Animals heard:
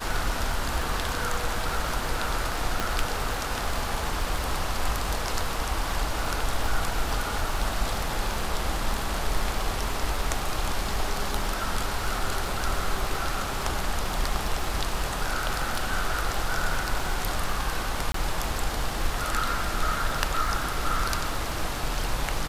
American Crow